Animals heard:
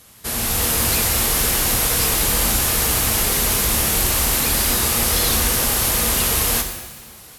Hawaii Amakihi, House Finch